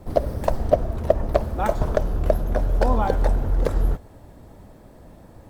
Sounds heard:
livestock and farm animals and working animals, animal